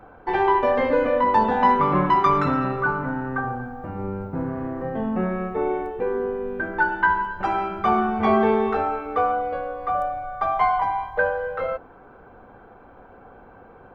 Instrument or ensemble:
solo piano